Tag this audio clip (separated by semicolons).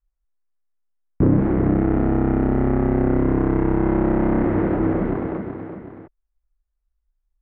odd; noise; strange; ebm; indus; impact